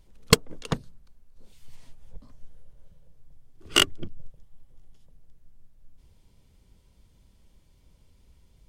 Car parking brake tighten and loosen
handbrake of a car - tighten and loosen
handbrake, loosen, brake, parking, vehicle, car, tighten